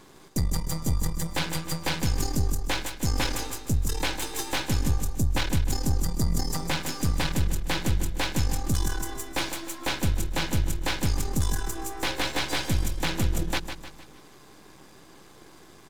Hip Hop beat & sound DEMO
interlude, loop, disco, podcast, jingle, intro, dance, radio, move, drop, beat, pbm